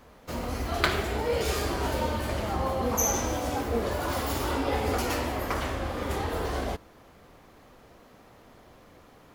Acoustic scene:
restaurant